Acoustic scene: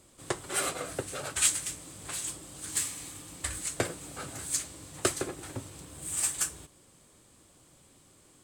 kitchen